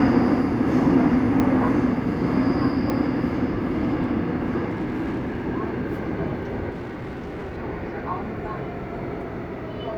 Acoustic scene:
subway